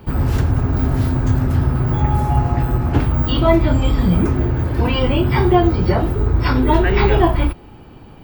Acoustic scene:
bus